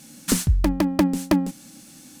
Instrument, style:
drum kit, afrocuban